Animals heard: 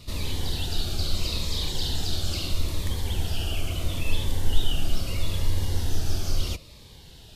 Chestnut-sided Warbler, Ovenbird, Red-eyed Vireo, Scarlet Tanager